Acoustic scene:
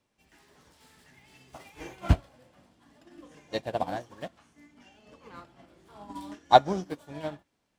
restaurant